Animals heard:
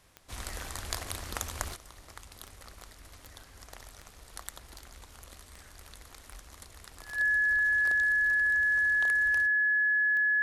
Veery